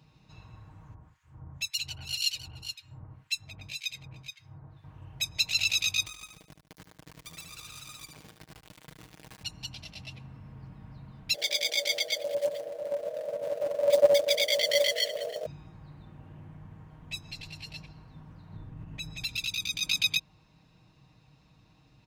Masked Lapwing #1
Two adult Masked Lapwings protecting their chick hidden in the grass. Recorded on a Marantz PMD 661, 25 August 2021, with a Rode NT4.